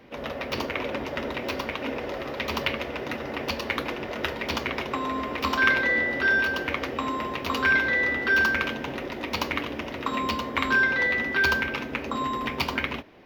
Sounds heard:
keyboard typing, phone ringing